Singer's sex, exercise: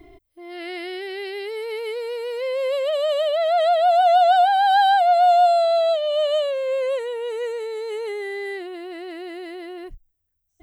female, scales